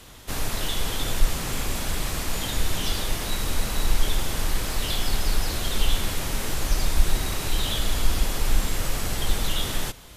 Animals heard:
Golden-crowned Kinglet, Mountain Chickadee, Western Tanager, Yellow-rumped Warbler